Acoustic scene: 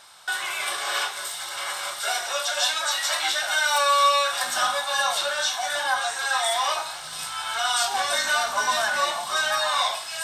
crowded indoor